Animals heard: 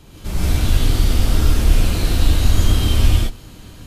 Blue Jay, Red-eyed Vireo, Tufted Titmouse, Winter Wren